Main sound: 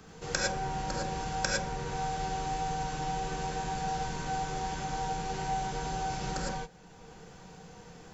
valve